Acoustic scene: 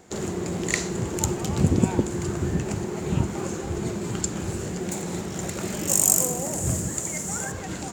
park